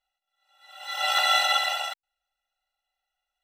uplift, high, noisy, lushy, cinematic, processed, granular, pvoc, time-stretching, ableton, maxmsp, soundhack